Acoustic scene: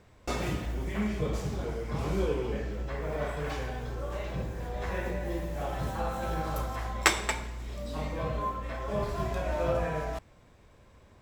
restaurant